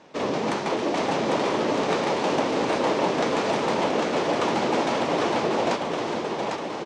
A diesel locomotive pulling about a dozen cars passes with whistle and the clacking of the wheels on the tracks. Stereo recording with Edirol R-09